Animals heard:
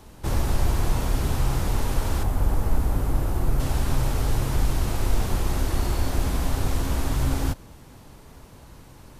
Black-throated Green Warbler